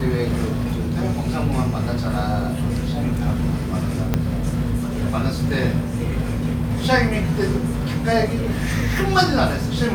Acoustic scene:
crowded indoor